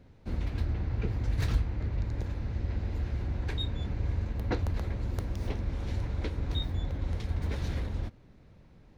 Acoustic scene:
bus